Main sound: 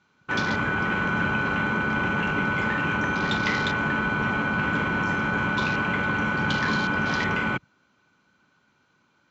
pump